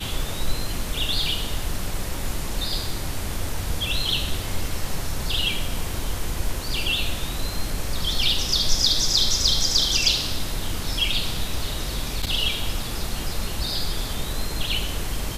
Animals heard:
Eastern Wood pewee, Ovenbird, Red-eyed Vireo